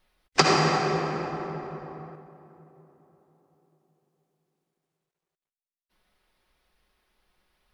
16582 tedthetrumpet kettleswitch1 (remix2)
I took ted the trumpets switch and added an echo to make it sound like a fluorescent light turning off in a warehouse.
lowered the pitch a bit on this one
switch, echo